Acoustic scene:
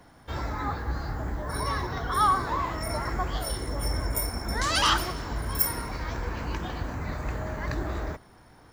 park